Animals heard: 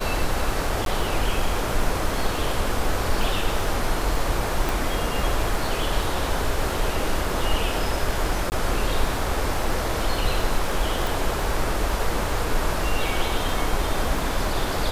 Hermit Thrush, Red-eyed Vireo